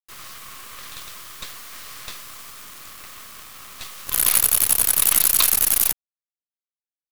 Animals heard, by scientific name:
Conocephalus fuscus